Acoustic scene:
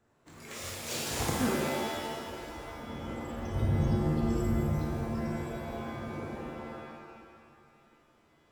residential area